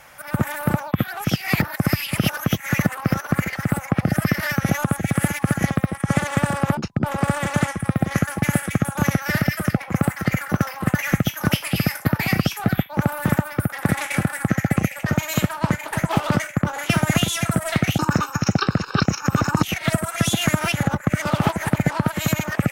novasound200beedances
You listen to what is called a bee dance. When a bee has found flowers that hold abundantly of nectar, it returns to the bee hut with good news. The lucky bee starts dancing i.e. takes small steps and vibrates the wings. The other workers hear the noise and want to know what the cousin got to tell. By touching the Messenger with their antennas and listening to the vibrational 'song' they get information so detailed that they can fly kilometer or two and land exactly where the first be had done the discovery. The taping illustrates the stepping bee dance and the babbling illustrates the transfer of data.
dance, bees, Buzz, vibrate